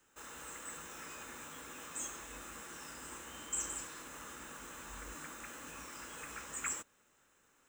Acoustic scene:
park